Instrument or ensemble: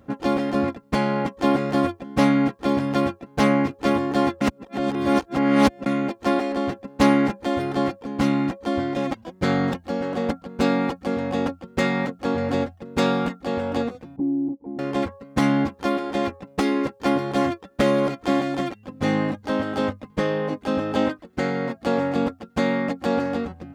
acoustic guitar